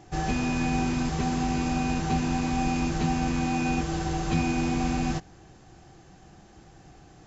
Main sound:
slide rail